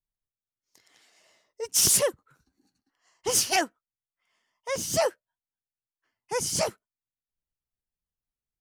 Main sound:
sneeze